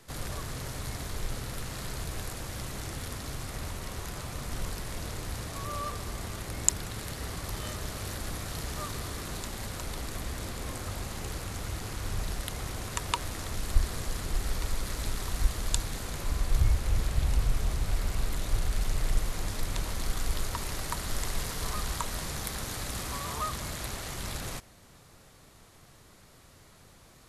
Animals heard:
Canada Goose